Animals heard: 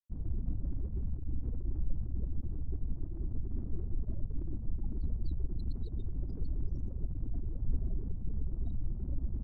Black-throated Blue Warbler, Chestnut-sided Warbler, Indigo Bunting, Mourning Warbler